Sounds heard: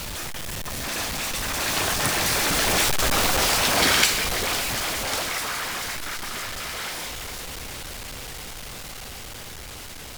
crumpling and crinkling